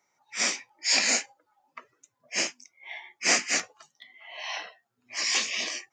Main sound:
sniff